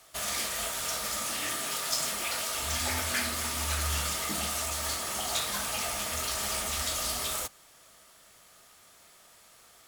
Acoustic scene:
restroom